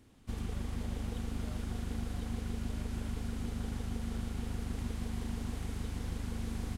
110803-load in lillevorde1
03.08.2011: fourth day of the research project about truck drivers culture. Lillevorde in Denmark. In the field. Sound of loading truck with blackcurrant.
denmark, field, field-recording, forklift, lillevorde, load, loading, noise, tractor, truck